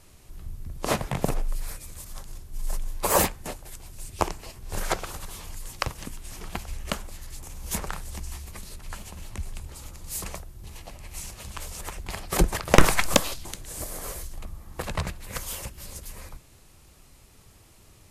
tying shoelaces
loop, swoop, and pull.
shoelace, shoes, sneakers, tying, untied